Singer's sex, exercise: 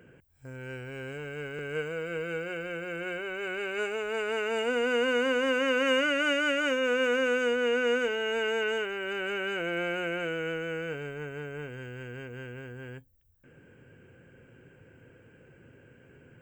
male, scales